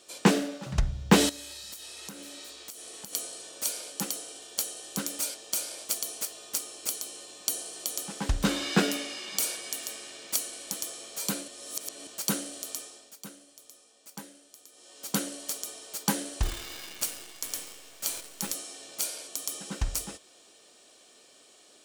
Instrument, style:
drum kit, jazz